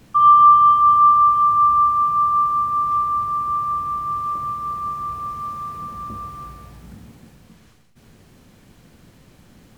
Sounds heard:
bell